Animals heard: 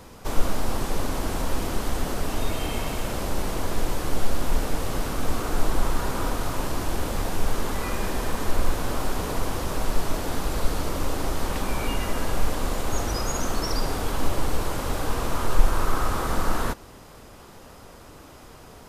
Brown Creeper, Wood Thrush